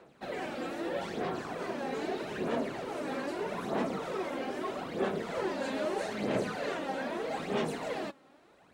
Large group of people chattering and moving about. Sound is in mono.
conference, venue-noise